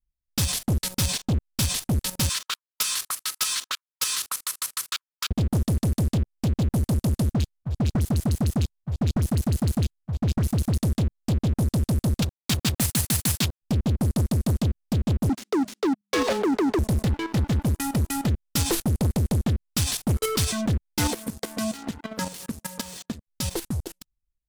new short mixbeat recorded from rise track, oryginal beat links below:
loop, 100-bpm